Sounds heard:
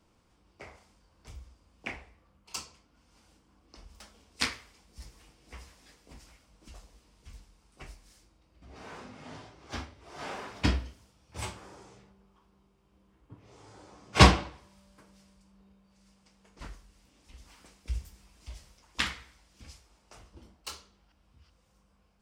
footsteps, light switch, wardrobe drawer open close